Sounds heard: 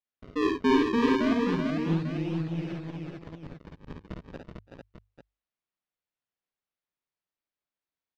laughter, human voice